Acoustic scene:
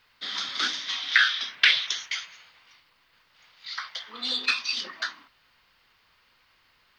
elevator